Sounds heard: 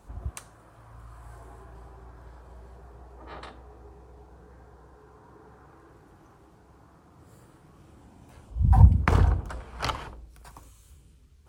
window open close